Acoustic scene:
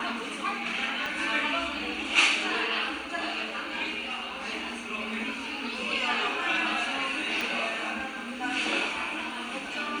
crowded indoor